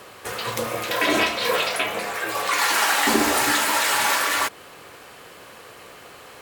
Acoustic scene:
restroom